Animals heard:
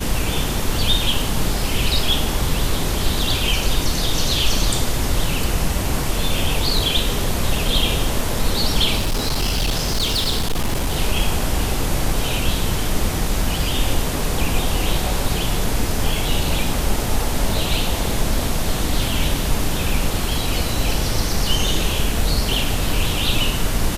Black-throated Blue Warbler, Ovenbird, Red-eyed Vireo